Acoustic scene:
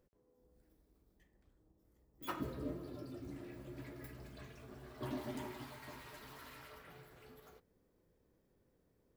restroom